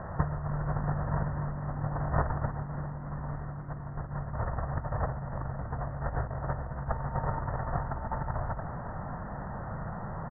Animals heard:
Common Yellowthroat